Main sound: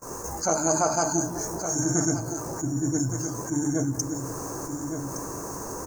laughter